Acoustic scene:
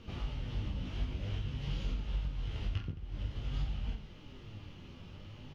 residential area